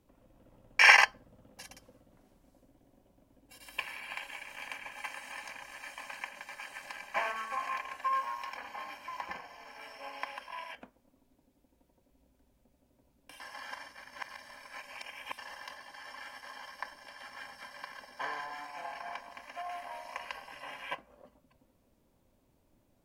Gramophone, old record player, motor noise, surface static, start stop scratches, pops (2012)
Old, portable gramophone player, motor noise, surface static, various scratches on a 78 record. Sony M10. 2012.
surface-noise, record, gramophone, phonograph, scratch